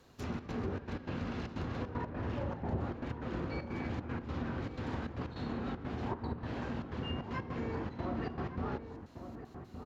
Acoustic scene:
subway station